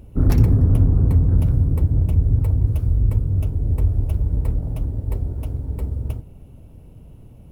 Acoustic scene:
car